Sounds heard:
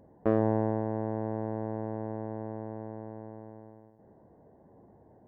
keyboard (musical), musical instrument, music